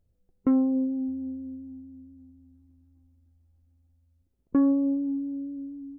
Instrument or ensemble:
electric guitar